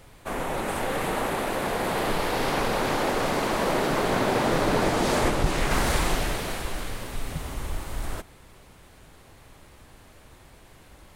I made a few attempts to simulate a stereo beach scene. On this one I think I did a slight stereo delay that didn't seem to do much.
ambient, beach, field-recording, ocean, summer, surf, waves